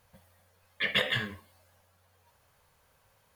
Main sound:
throat clearing